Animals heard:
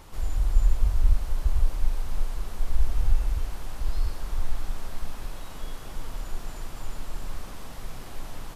Golden-crowned Kinglet, Hermit Thrush